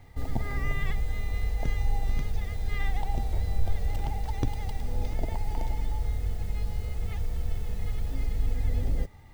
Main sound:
mosquito